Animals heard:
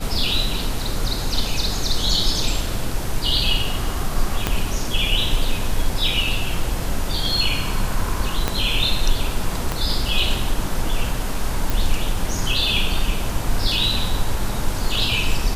Black-capped Chickadee, Black-throated Blue Warbler, Blackburnian Warbler, Ovenbird, Red-eyed Vireo